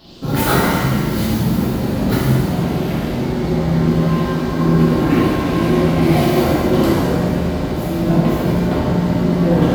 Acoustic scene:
cafe